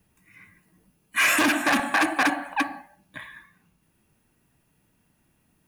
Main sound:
laughter